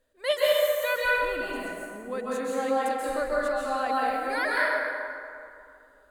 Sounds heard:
female speech and woman speaking, yell, speech, human voice, shout